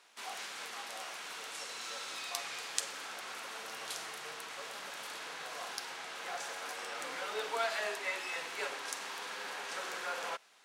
22 08 08-17 29-Palacio de Justicia
From time to time rain also comes to Barna, even in August. Sounds from the rain falling down through the big streets. At the law’s office, we can hear cars passing as if there were no rain. Drops fall hitting the stones of the buildings. Birds, far away, sound like if they were happy to have some refreshing rain. At the porch of the law’s office, people wait the rain to stop, while they talk about things of other (maybe better) times.